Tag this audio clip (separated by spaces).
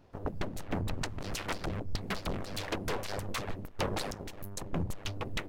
DIY Modular Synthesizer